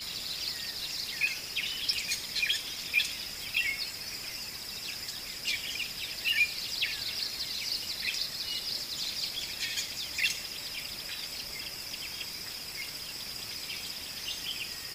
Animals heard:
Fork-tailed Drongo